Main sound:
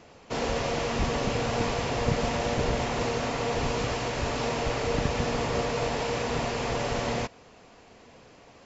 fan